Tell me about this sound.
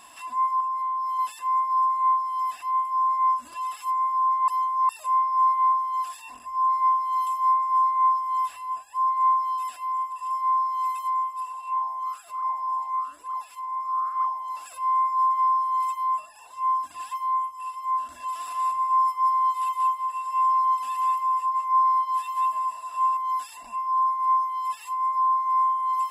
Wine Glass Sustained Hard Note C6
Wine glass, tuned with water, rubbed with pressure in a circular motion to produce sustained distorted tone. Recorded with Olympus LS-10 (no zoom) in a small reverberating bathroom, edited in Audacity to make a seamless loop. The whole pack intended to be used as a virtual instrument.
Note C6 (Root note C5, 440Hz).
clean, drone, glass, hard, instrument, loop, melodic, noisy, note, pressed, pressure, sustained, texture, tone, tuned, water, wine-glass